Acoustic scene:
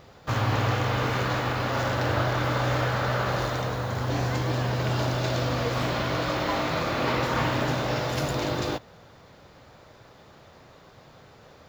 residential area